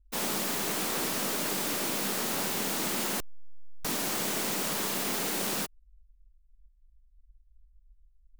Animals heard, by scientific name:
Chorthippus bornhalmi